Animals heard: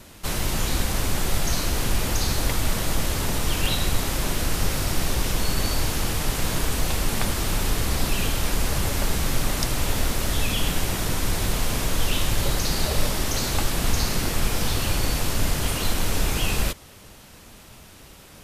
Black-throated Green Warbler, Least Flycatcher, Red-eyed Vireo